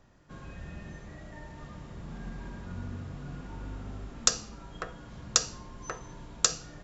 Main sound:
valve